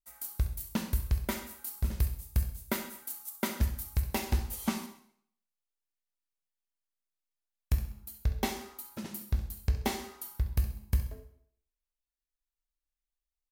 funky drum loops.84 bpm
drum loops,funky